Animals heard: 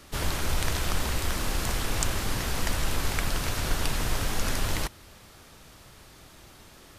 Hermit Thrush